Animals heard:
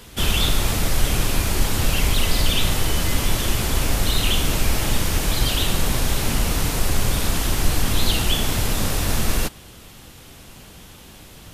Red-eyed Vireo